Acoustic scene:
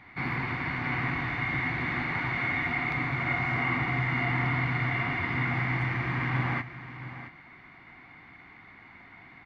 subway